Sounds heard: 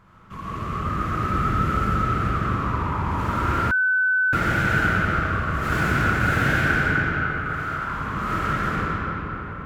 wind